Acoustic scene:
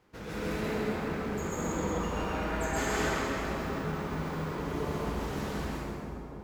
crowded indoor